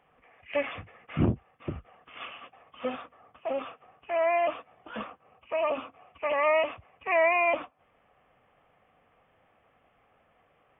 Dog Whining
This is my dog Martino whining for a milkbone. You can also use it for monster sounds or other creatures.